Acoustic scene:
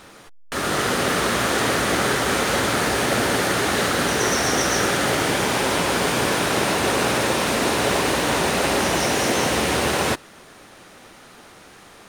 park